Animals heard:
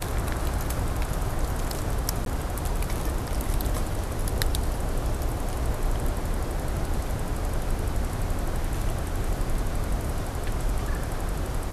Red-bellied Woodpecker